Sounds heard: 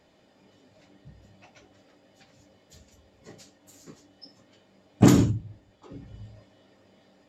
door open close, footsteps